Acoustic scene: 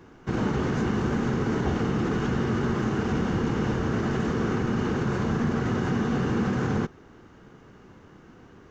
subway